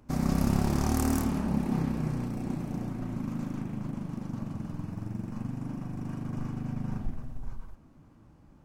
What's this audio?
Go-cart in Sugar City CO
Go-cart driving down Main Street in Sugar City, CO. Good sound of small engine going by.